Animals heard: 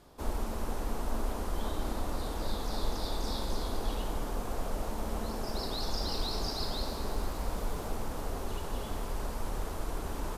Common Yellowthroat, Ovenbird, Red-eyed Vireo